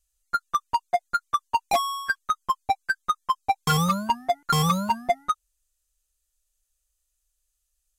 a Mario - style game with jumps, coin, and background music sounds.